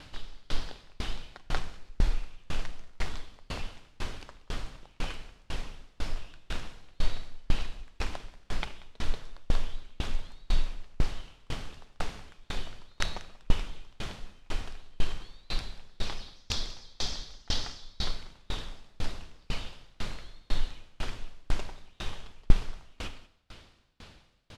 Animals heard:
Hermit Thrush, Ovenbird, Red-eyed Vireo